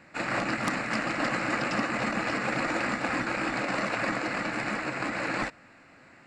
I recorded myself using a hand-grinder to grind come coffee beans, but it works for nearly any sort of grinding sound. Good for videos with machines and such.